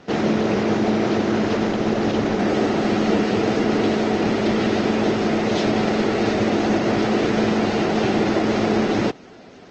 17.09.2015 crossroads 92 and 138 rainy ambience
17.09.2015: around 21.00. The national road no. 92 and the vovoidship road no. 138 in Torzym (Poland). In front of Zajazd Chrobry Motel and Restaurand. Sounds od the road and parking place.